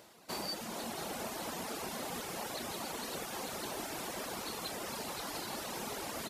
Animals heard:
Black-throated Blue Warbler, Black-throated Green Warbler, Red Crossbill